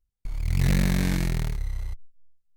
A deep sound - not sure which number it is
vocal, bent, circuit, glitch